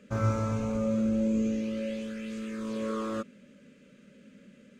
Flanged loop effect for a high voltage device of unknown origin. Meant to be layered with sparks, sizzles, the bluuue light, etc.
Vibrotron_1 is what the machine sounds like on standby. Do not get too close.
Vibrotron_2 is what the machine sounds like after you get too close.
flange, high-voltage, machine, alien, electricity, sci-fi, power-station